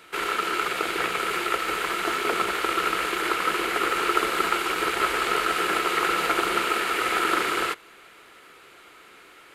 sound of an electric kettle boiling water. including the clicks of switching on and it automatically switching off.
recorded with a Roland R-05